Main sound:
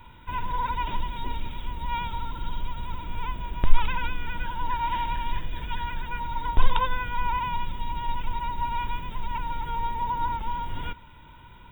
mosquito